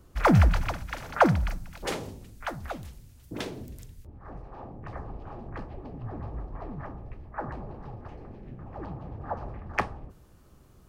G. Cordaro Braies reel
Created and formatted for use in the Make Noise Morphagene, 24th January 2016 I was at Braies Lake to record the sound of ice lake
Cordaro-Giuseppe, Ice, Lake, Makenoise, Morphagene, Trentino-AltoAdige